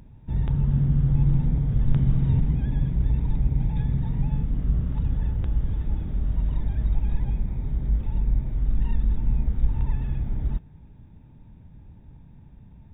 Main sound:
mosquito